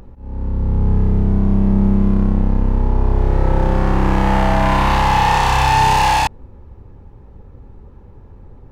Sci-fi Explosion Build-Up
Some kind of a "jump drive" or a sci-fi power reactor about to explode.
Created with a synthesizer in MuLab.
futuristic, build-up, fx, build, buildup, up, mechanical, machine, future, science-fiction